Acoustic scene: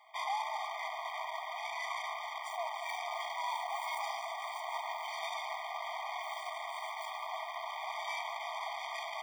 residential area